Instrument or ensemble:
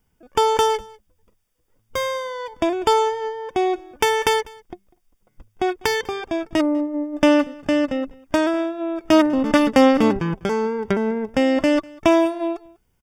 acoustic guitar